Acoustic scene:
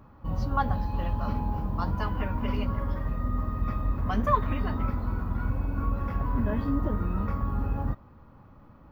car